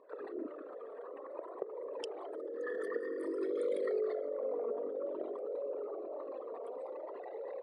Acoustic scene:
residential area